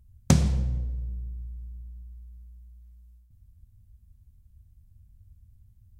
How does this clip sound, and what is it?
prac - tom
Recorded in a long hallway with two AKG C4000Bs as overheads and sm57s on everything else. No fake reverb!
drums, percussion, tom